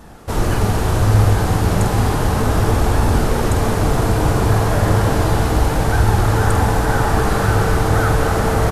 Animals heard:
American Crow